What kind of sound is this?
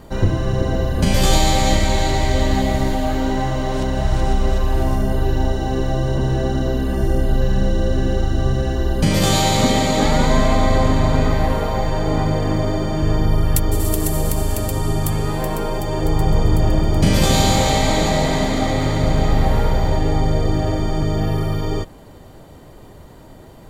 Cinematic guitar loop and fx-
Synth:Abletonlive,kontakt, Reason.
rhythmic, loop, electronic, ambience, sound, music, synth, track, noise, ambient, 120bpm, original, atmosphere, guitar, ambiance